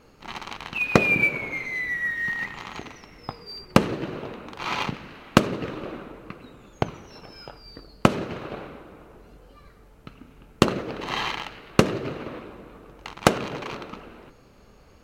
Firework Display 2 - Re-upload!
blasts, explosions, explosives, fireworks, pyrotechnics, rockets